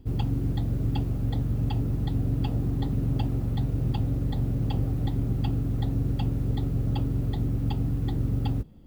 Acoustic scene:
car